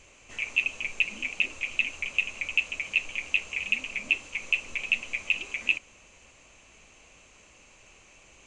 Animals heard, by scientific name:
Leptodactylus latrans